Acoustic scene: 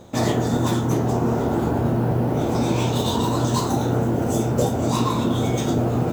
restroom